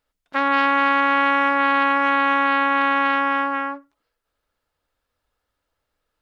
Trumpet - Csharp4
Part of the Good-sounds dataset of monophonic instrumental sounds.
instrument::trumpet
note::Csharp
octave::4
midi note::49
good-sounds-id::2830